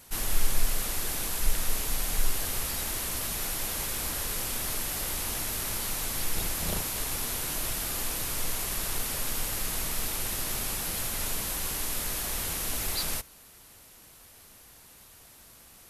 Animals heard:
Hawaii Amakihi